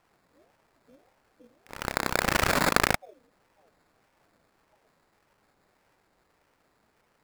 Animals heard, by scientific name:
Metrioptera prenjica